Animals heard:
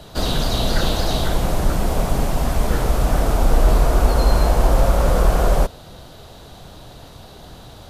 Ovenbird, Red-winged Blackbird